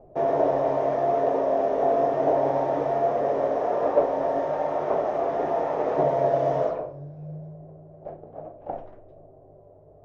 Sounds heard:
vacuum cleaner, window open close